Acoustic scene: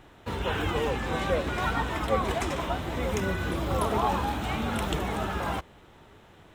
park